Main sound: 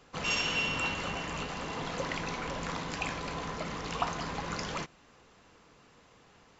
pump